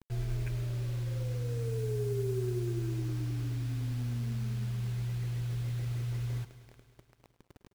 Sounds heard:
domestic sounds and home sounds